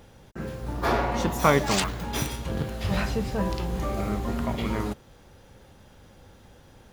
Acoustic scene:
crowded indoor